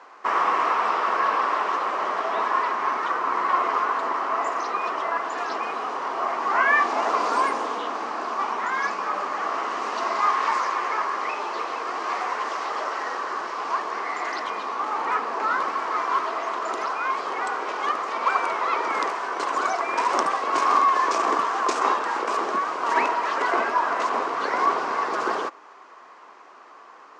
Small town in winter
Sounds of a small town during winter with cars, trucks and a school nearby.
Recorded with a Zoom H6 and a Rode Stereo X on a boompole.
Trois-Rivières, Canada
February 2021
cars, Winter